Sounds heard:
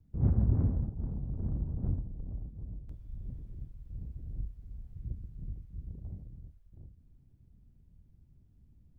thunder, thunderstorm